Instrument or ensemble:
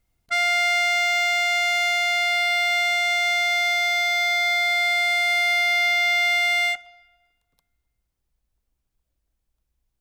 accordion